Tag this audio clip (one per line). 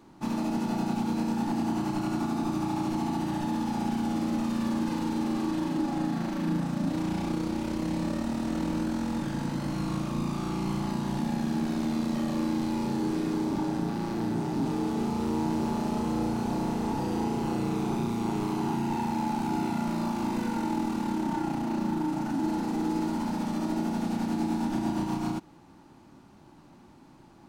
ambience
ambient
atmos
background-sound
riser
soundscape
sythesized
white-noise